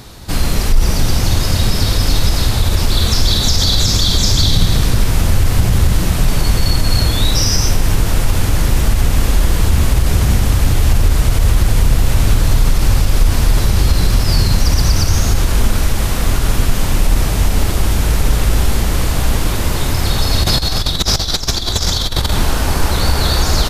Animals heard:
Black-throated Blue Warbler, Black-throated Green Warbler, Hooded Warbler, Ovenbird